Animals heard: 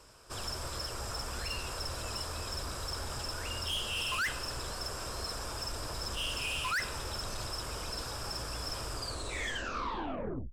Slate-colored Boubou